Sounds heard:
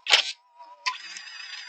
printer, mechanisms